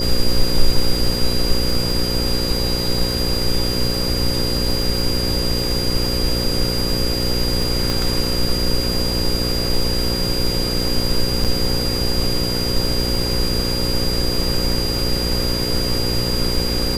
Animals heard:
Winter Wren